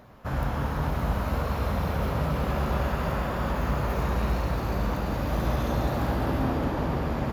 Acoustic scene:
street